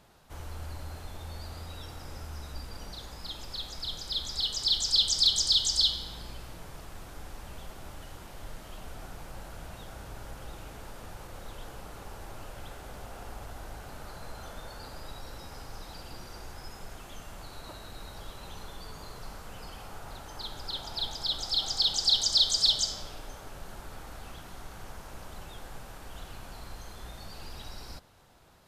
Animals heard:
Ovenbird, Red-eyed Vireo, Rose-breasted Grosbeak, Winter Wren